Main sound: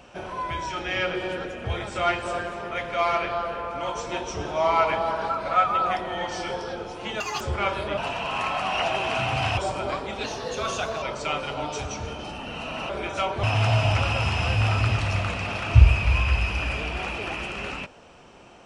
speech